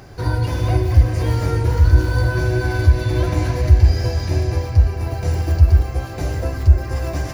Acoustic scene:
car